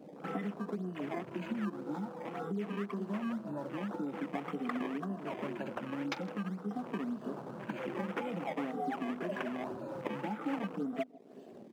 In the airplane
Just sitting on the airplane, waiting for everyone to buckle up and go.
announcement, passengers